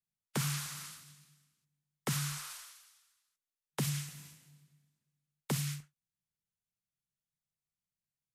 SNARE (EDM)
This is a decent snare I made on my own using a bunch of presets in FL Studio. I mixed and modified them in my own way.
pryda, edm